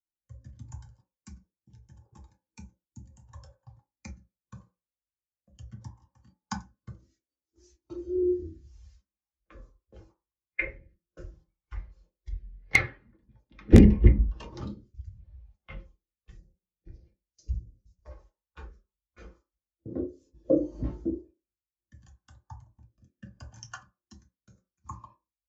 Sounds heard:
footsteps, keyboard typing, window open close